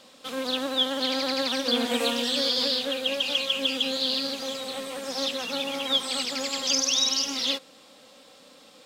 20160325 03.bees.PRIMO
Close up of bees buzzing (one honeybee and one anthophorid bee), birds singing in background. Recorded near Bernabe country house (Cordoba, S Spain) using Primo EM172 capsules into FEL Microphone Amplifier BMA2, PCM-M10 recorder
bees, buzz, field-recording, honeybees, insects, south-Spain, spring